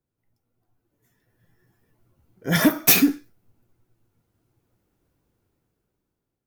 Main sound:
sneeze